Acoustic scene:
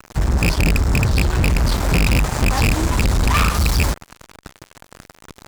park